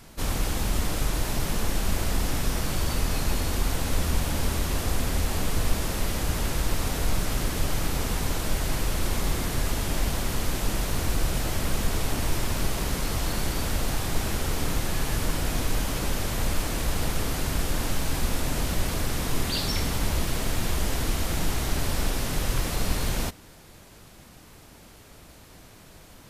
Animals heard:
Acadian Flycatcher, Black-throated Green Warbler